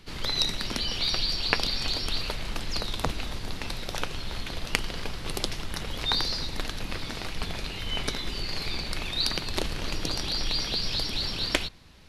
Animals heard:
Apapane, Hawaii Amakihi, Iiwi